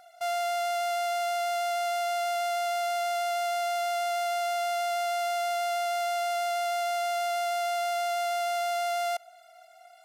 Transistor Organ Violin - F5
Sample of an old combo organ set to its "Violin" setting.
Recorded with a DI-Box and a RME Babyface using Cubase.
Have fun!